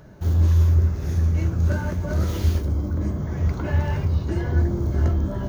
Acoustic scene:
car